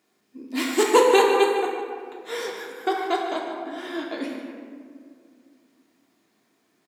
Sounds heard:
laughter, human voice